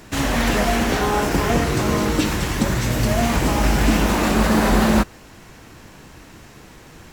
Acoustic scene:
street